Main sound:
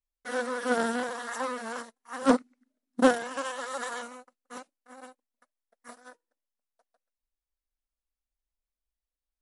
insect buzz